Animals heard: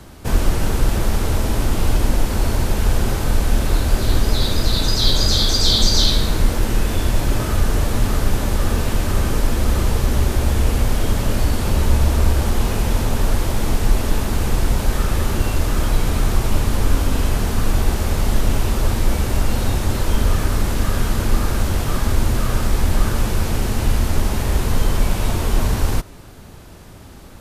American Crow, Hermit Thrush, Ovenbird